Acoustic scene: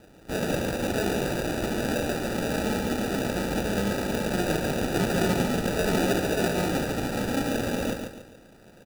cafe